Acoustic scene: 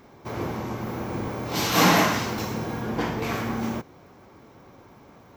cafe